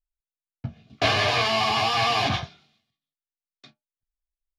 Dist skrik
A scream with distortion